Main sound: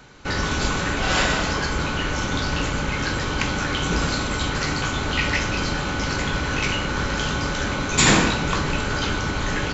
pump